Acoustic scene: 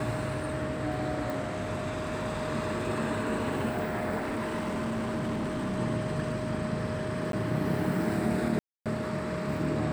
street